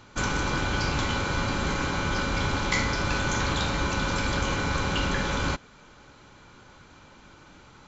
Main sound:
pump